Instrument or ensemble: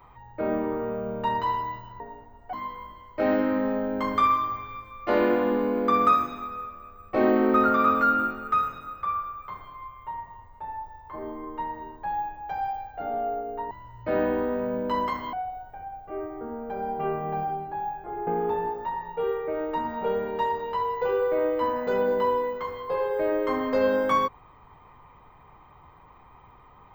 solo piano